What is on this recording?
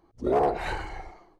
A powerful low pitched voice sound effect useful for large creatures, such as orcs, to make your game a more immersive experience. The sound is great for attacking, idling, dying, screaming brutes, who are standing in your way of justice.
Orc, RPG, Speak, Talk, Vocal, Voice, Voices, arcade, brute, deep, fantasy, game, gamedev, gamedeveloping, games, gaming, indiedev, indiegamedev, low-pitch, male, monster, sfx, troll, videogame, videogames